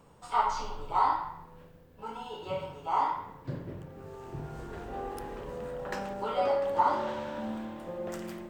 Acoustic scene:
elevator